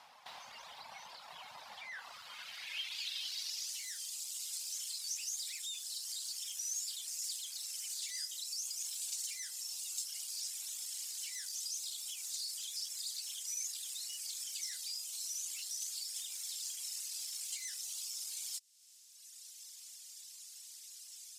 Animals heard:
African Black-headed Oriole, Common Bulbul